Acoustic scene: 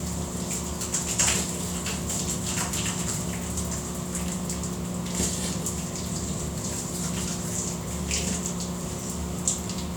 restroom